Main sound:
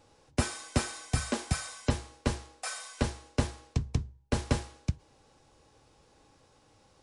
drums